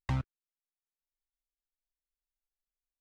Synth Bass 026
A collection of Samples, sampled from the Nord Lead.
nord, lead, synth